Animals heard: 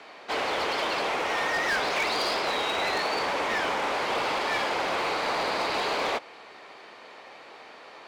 Blue Jay, Chestnut-sided Warbler, Eastern Wood pewee, Pine Warbler